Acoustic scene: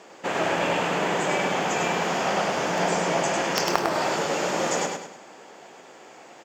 subway